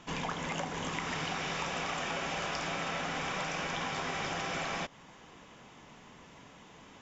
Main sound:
pump